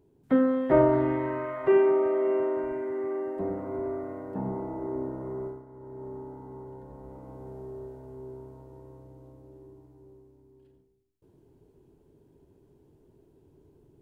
Short Piano Intro 4
Short simple Piano intro for various use in movies and games. You can find more like these in my pack "Piano Intros"
;) Thank you!
Tascam, Keys, Field-recorder, Beautiful, film, cinematic, movie, Ambiance, Background, recording, game, audacity, Piano, Short-film, music, dramatic, Tascam-DR40